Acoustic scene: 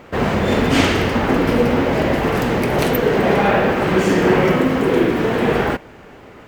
subway station